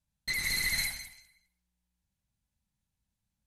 reverser beep
An unpleasant noise going through a Yamaha SPX50D set to Early Reflections Reverse.
digital, noise, reverb, reverse, scream